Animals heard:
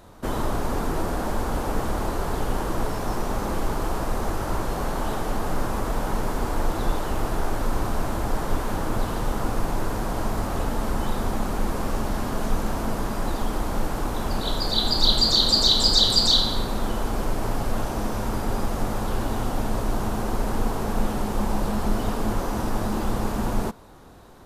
Ovenbird, Red-eyed Vireo